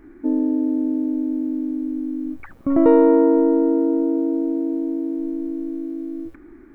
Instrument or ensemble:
electric guitar